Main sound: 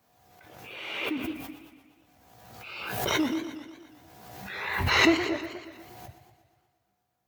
laughter